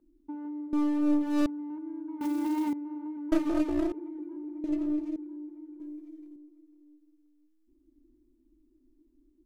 Freed-back - 9
Various flute-like sounds made by putting a mic into a tin can, and moving the speakers around it to get different notes. Ambient, good for meditation music and chill.